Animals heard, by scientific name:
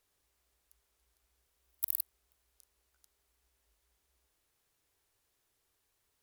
Pholidoptera littoralis